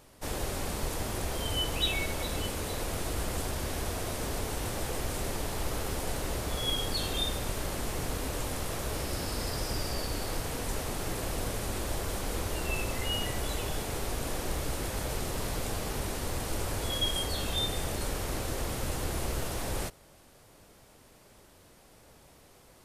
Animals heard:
Hermit Thrush, Orange-crowned Warbler